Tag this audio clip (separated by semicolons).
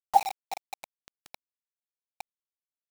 ice; field-recording; cold; winter; lake; chill; skid; crack